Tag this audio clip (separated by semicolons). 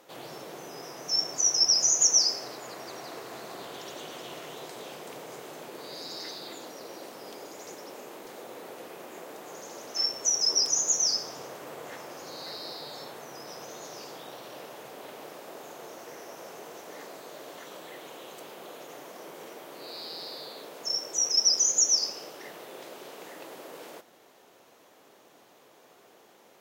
nature; spring; birds; ambiance; forest; field-recording; south-spain